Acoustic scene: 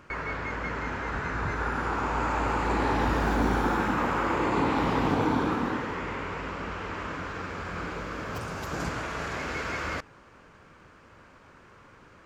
street